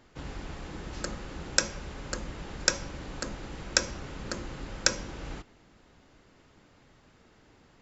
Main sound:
valve